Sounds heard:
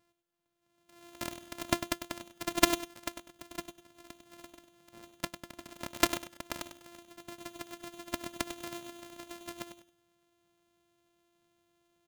hands